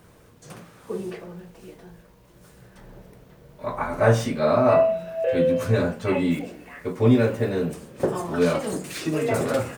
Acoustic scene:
elevator